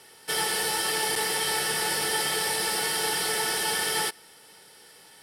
Created using spectral freezing max patch. Some may have pops and clicks or audible looping but shouldn't be hard to fix.
Perpetual, Soundscape, Freeze, Atmospheric